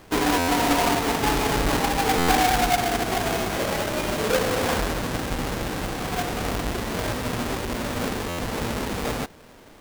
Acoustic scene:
subway station